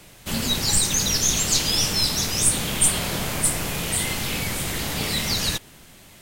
morning-birds short05
Recording taken in November 2011, at a inn in Ilha Grande, Rio de Janeiro, Brazil. Birds singing, recorded from the window of the room where I stayed, using a Zoom H4n portable recorder.
field-recording, birds, ilha-grande, morning, rio-de-janeiro, brazil, bird